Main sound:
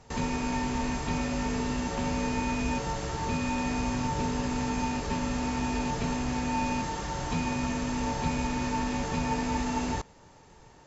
slide rail